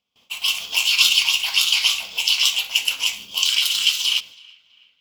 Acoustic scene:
restroom